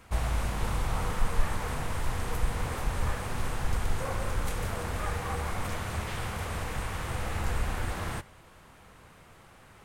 Suburb fall day near road
Sounds captured from a fall day in a suburb. Light traffic nearby. You can hear leaves falling from the trees and hitting the ground.
suburb, fall, light, traffic, day, ambiance